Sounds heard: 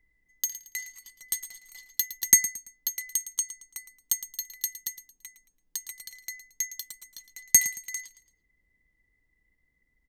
chink and clink, glass